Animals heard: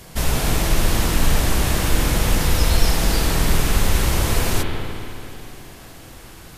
Yellow-rumped Warbler